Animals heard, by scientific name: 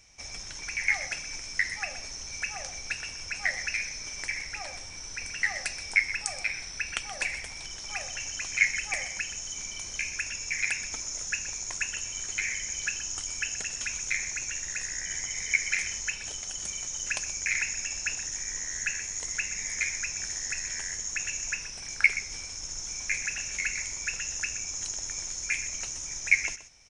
Leptodactylus podicipinus, Physalaemus cuvieri, Pithecopus azureus